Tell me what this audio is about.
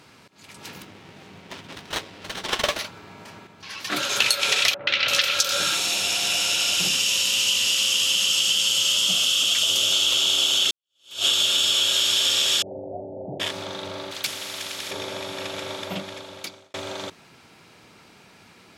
Paid Coffee machine 2
Getting a cup of coffe from a paid coffe machine.
coffee, coin, cups, hydraulics, insert, machine, paid